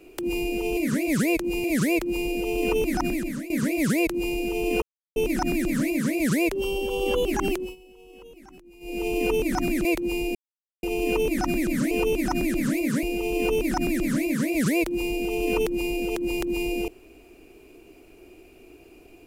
too much
A Neon Party Sound recorded at 155.400bpm.
syth, processed